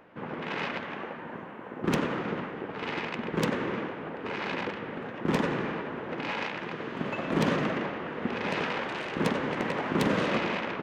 C.fieldechoes - New Year's Hell
The field recording of the New Year's Eve fireworks in a suburban area in Sibiu, Romania